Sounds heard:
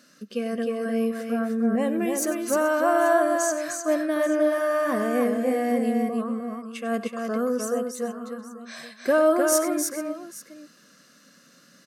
female singing, singing, human voice